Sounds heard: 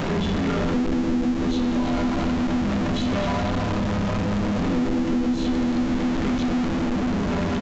human voice